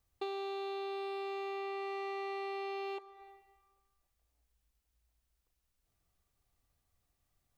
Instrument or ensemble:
accordion